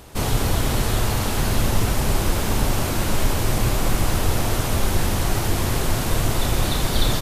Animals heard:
Ovenbird